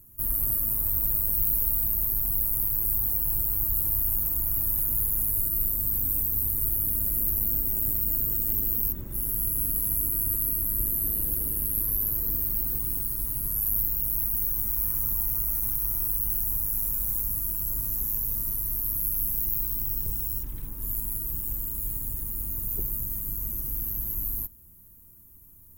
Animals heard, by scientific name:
Roeseliana roeselii